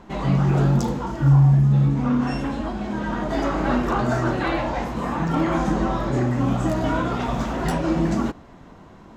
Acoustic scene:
crowded indoor